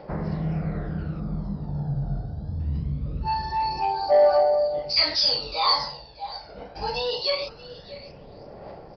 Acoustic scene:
elevator